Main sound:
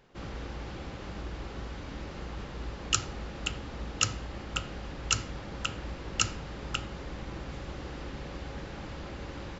valve